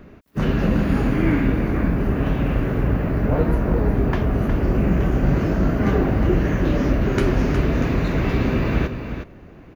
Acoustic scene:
subway station